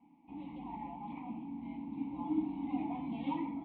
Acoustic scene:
restaurant